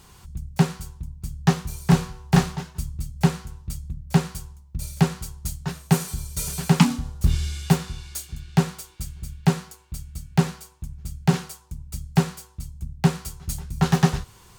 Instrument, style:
drum kit, rock